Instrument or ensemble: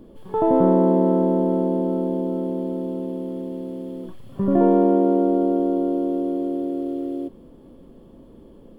electric guitar